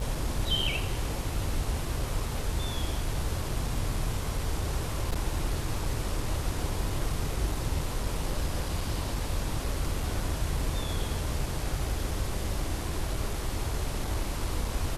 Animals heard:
Blue Jay, Yellow-throated Vireo